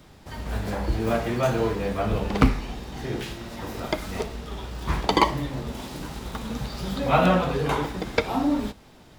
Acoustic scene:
restaurant